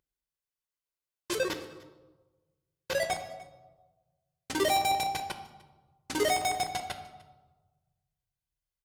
8-bit event sound effects
These are a collection of sound effects made with Famitracker that could be used to signify/emphasize certain events
8-bit, alert, chip, collect, event, game, get, item, open, retro